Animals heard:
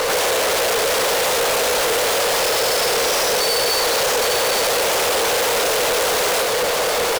Black-throated Green Warbler